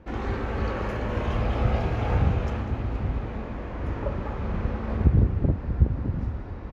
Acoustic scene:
street